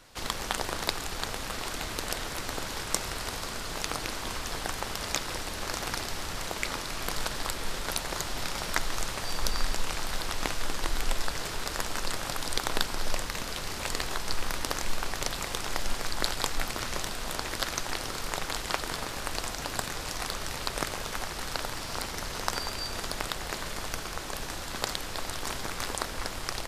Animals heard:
Black-throated Green Warbler